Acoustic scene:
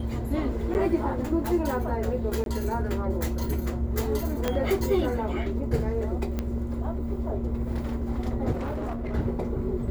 bus